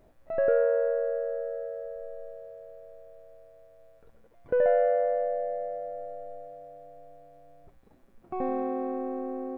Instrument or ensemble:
electric guitar